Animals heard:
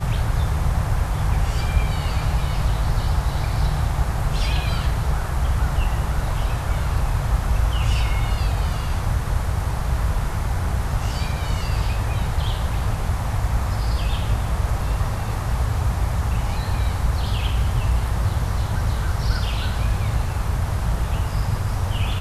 American Crow, Gray Catbird, Red-eyed Vireo